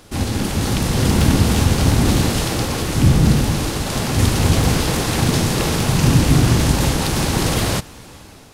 Korea Seoul Rain Rooftop
alarm, alert, bell, city, field-recording, korea, korean, rain, raining, ringing, rural, seoul, south-korea, southkorea, thunder, thunderstorm